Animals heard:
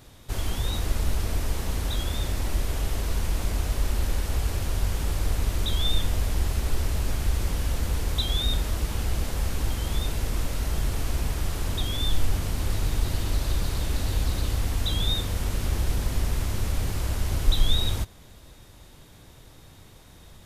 Ovenbird, Yellow-bellied Flycatcher